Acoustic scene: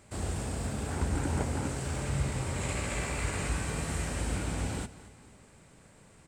street